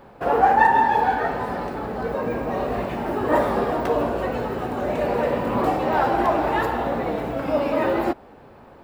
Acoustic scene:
cafe